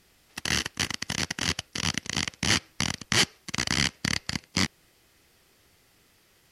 Creepy Shoe Sound